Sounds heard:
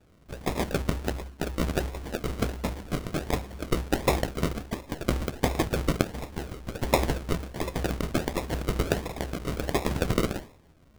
typing, domestic sounds and home sounds